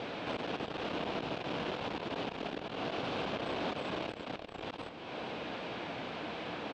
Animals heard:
Golden-crowned Kinglet